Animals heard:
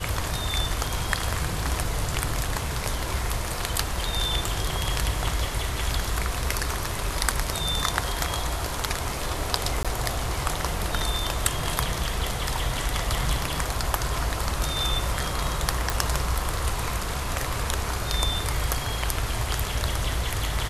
Black-capped Chickadee, Northern Cardinal